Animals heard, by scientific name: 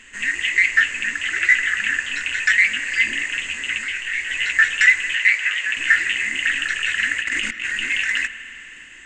Boana bischoffi, Dendropsophus minutus, Leptodactylus latrans, Sphaenorhynchus surdus